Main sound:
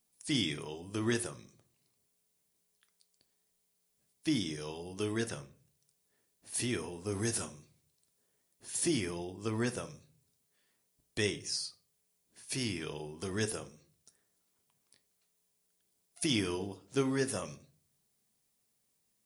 speech